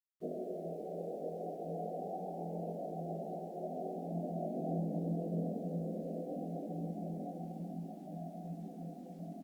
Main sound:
truck